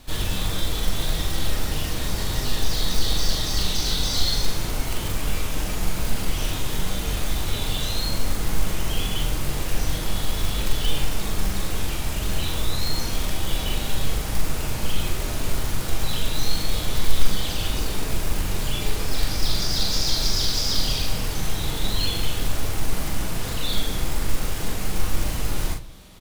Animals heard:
Black-capped Chickadee, Eastern Wood pewee, Ovenbird, Red-eyed Vireo